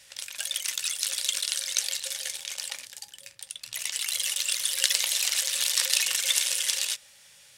rainstick in studio
instrument, rain, rainstick